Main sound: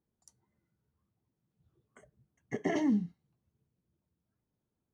throat clearing